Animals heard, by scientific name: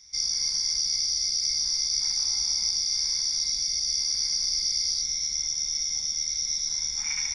Boana albopunctata